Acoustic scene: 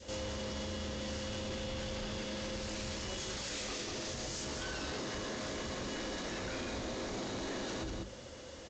bus